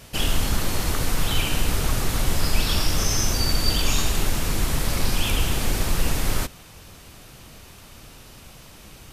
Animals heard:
Black-throated Green Warbler, Red-eyed Vireo